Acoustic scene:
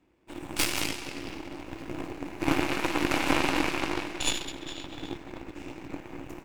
subway station